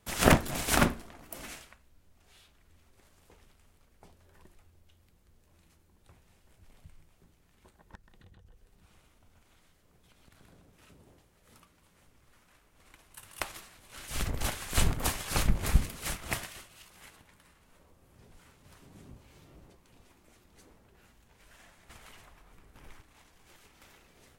110818-001 paraguas aleteo
Opening and closing an umbrella simulating the sound of bird wings, or a winged flying animal if you like!
Recorded with a Zoom H4-N
Abriendo y cerrando un paraguas para simular el sonido de un ave batiendo las alas.
Grabado con una Zoom H4-N